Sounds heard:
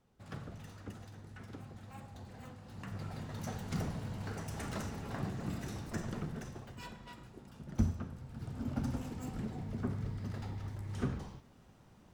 sliding door, door, domestic sounds and home sounds